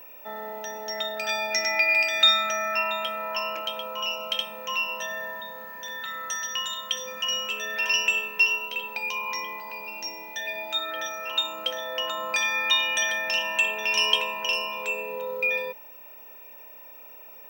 Melodic wind chimes; faint wind noise in the background.
chimes, windchimes